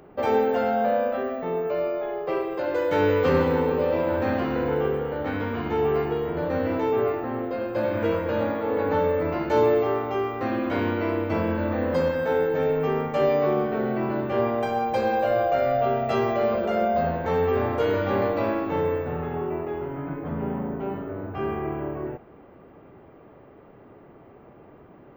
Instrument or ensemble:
solo piano